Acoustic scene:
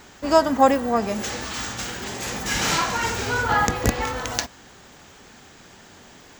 crowded indoor